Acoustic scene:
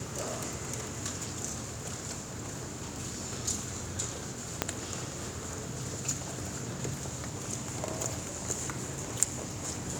residential area